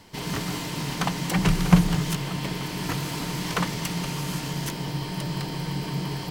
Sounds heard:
printer, mechanisms